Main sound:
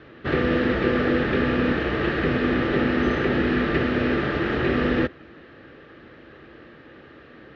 slide rail